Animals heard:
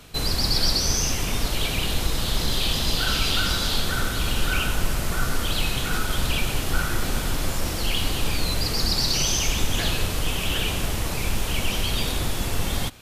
American Crow, Black-throated Blue Warbler, Eastern Wood pewee, Ovenbird, Red-eyed Vireo